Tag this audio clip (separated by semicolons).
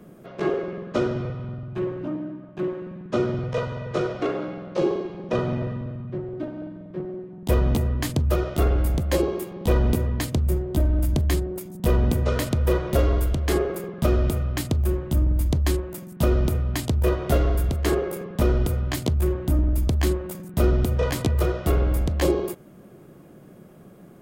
Happy; Music; GarageBand; Short